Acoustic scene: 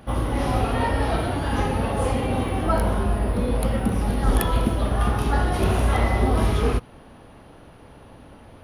cafe